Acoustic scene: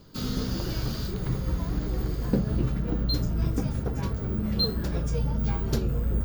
bus